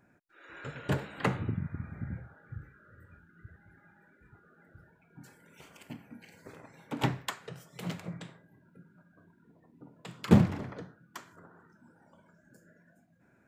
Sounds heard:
door open close, footsteps, window open close